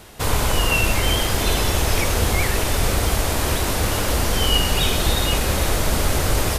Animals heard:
Black-headed Grosbeak, Hermit Thrush, Orange-crowned Warbler